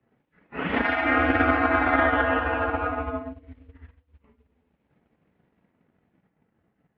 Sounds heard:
bowed string instrument, musical instrument, music